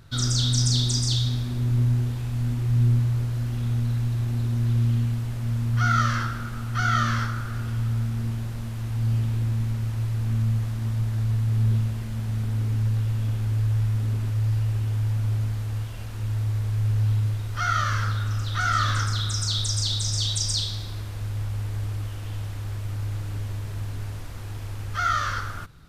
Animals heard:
American Crow, Blackburnian Warbler, Ovenbird, Red-eyed Vireo